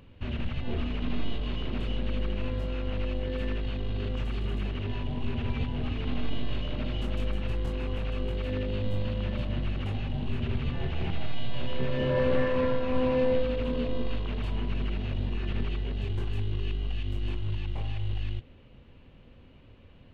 Sunny Cities and who they remind me off that I have been too in the past 5 years. Ambient Backgrounds and Processed to a T.
ambient, atmospheres, backgrounds, clip, copy, cuts, distorted, glitch, heavily, pads, paste, processed, rework, saturated, soundscapes, tmosphere, valves